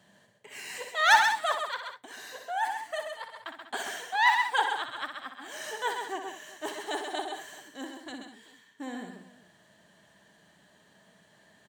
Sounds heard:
giggle, laughter, human voice